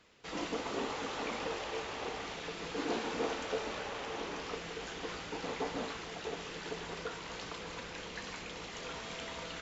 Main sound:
pump